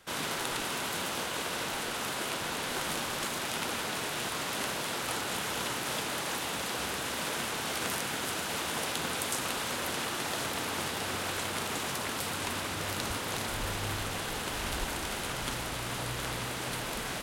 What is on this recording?
rainy day in são paulo (brazil)
Recording of a light rain on the suburbs of a big city.
Recorded with the Zoom H4n in-built stereo mics, from a window.
Rain drops on concrete ceilings, roofs and asphalt; distant traffic sounds.
ambience, drops, field-recording, pouring, rain, rainy, stereo, urban, weather